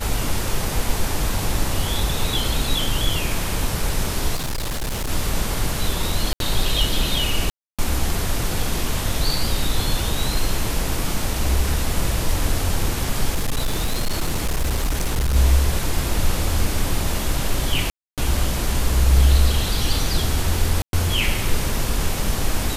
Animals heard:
Chestnut-sided Warbler, Eastern Wood pewee, Mourning Warbler, Veery